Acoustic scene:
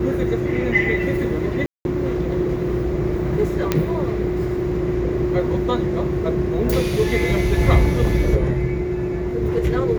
subway